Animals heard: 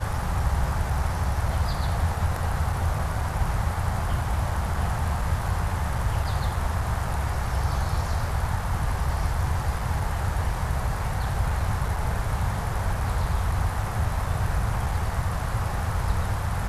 American Goldfinch